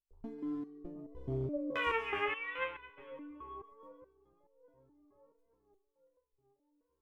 20140316 attackloop 120BPM 4 4 Analog 1 Kit ConstructionKit WeirdEffectsStepFiltered2
This loop is an element form the mixdown sample proposals 20140316_attackloop_120BPM_4/4_Analog_1_Kit_ConstructionKit_mixdown1 and 20140316_attackloop_120BPM_4/4_Analog_1_Kit_ConstructionKit_mixdown2. It is a weird electronid effects loog which was created with the Waldorf Attack VST Drum Synth. The kit used was Analog 1 Kit and the loop was created using Cubase 7.5. Various processing tools were used to create some variations as walle as mastering using iZotope Ozone 5.
120BPM, electro, dance, electronic, ConstructionKit, weird, loop, rhythmic, sci-fi